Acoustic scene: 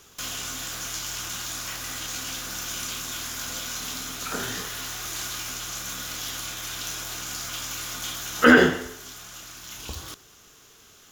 restroom